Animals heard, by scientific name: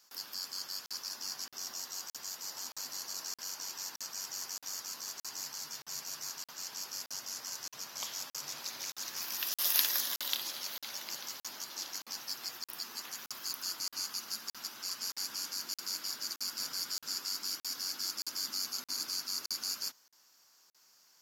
Cicada orni